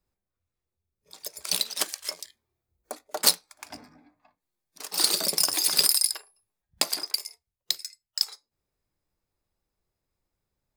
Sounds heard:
coin (dropping), domestic sounds and home sounds